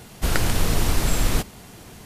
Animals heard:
Brown Creeper